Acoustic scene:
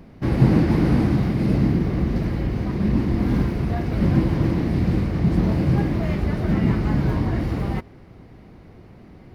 subway